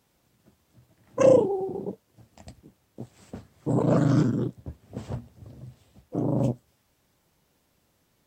my friend's pupper making noises. Can probably be edited to make a monster growl or something.
small, growl, dog, puppy, creature, canine, dogs, barking, playful, cute, animal, monster, bark, growling, pet